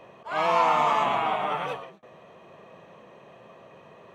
A group of people saying "aww" in disappointment.
aww, people, group, funny, crowd, sad